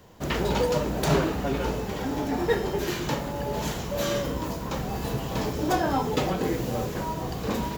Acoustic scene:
restaurant